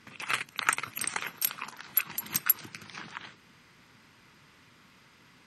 Recorded with an small Olympus recorder set on the ground next to an open package of crackers. This medium-large dog has a long mouth (like a echoing cave) and all her teeth, which makes for some hearty crunching sounds. There's a full longer version of her munching on the sleeve of crackers uploaded here too
Her collar tags jingle a bit too -sorry about that